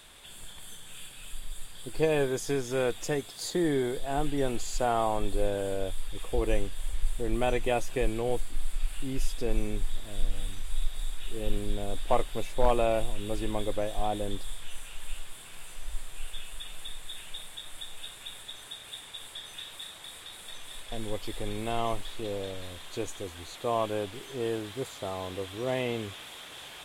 Madagascar Forest
Recording of ambient sounds in Madagascar (Masoala). Just started recording and the rain started.
exotic, tropical, rainforest, birds, rain, madagascar, field-recording